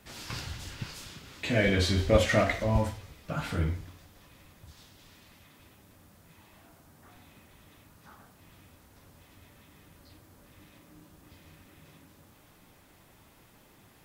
BUZZ TRACKTBATHROOM 1
Ok so most of these tracks in this pack have either been recorded whilst I have been on set so the names are reflective of the time and character location of the film it was originally recorded for.
Recorded with a Sennheiser MKH 416T, SQN 4s Series IVe Mixer and Tascam DR-680 PCM Recorder.